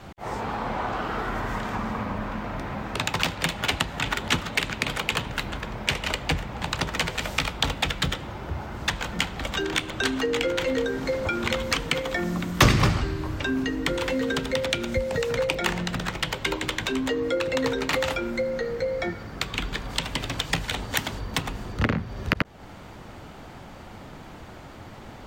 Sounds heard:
keyboard typing, phone ringing, window open close